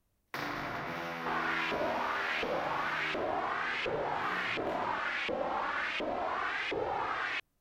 Heavy Door Creaking 01
Heavy door groan and creaking in reverberant space. Processed with iZotope RX7.)
Door, Groan